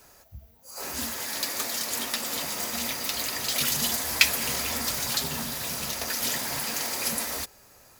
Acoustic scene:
restroom